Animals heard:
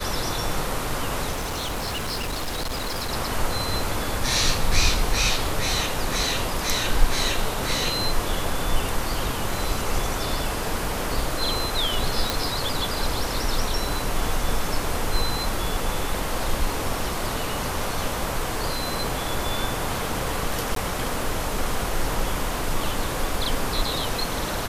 Dusky Flycatcher, Lazuli Bunting, Mountain Chickadee, Mountain Quail, Steller's Jay